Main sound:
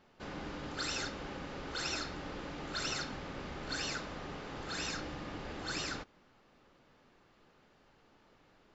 slide rail